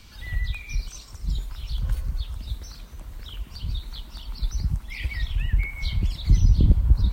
Nature spring walk through a peaceful British park and the suburbs with birdsong
A raw recording from my iPhone 6s of me and my sister walking through a peaceful British park with plenty of birdsong, a little bit of wind noise, and just one car passing by.
We're first walking on a gravelly path in the park, to a pavement, and then on some grass as we make our way home.
birds, birdsong, British, field-recording, nature, park, spring, suburbs, Walk